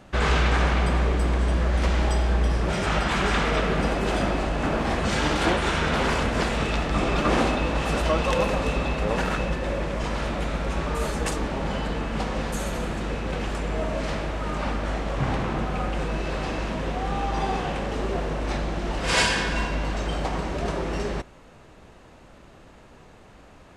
Many noises from the construction site.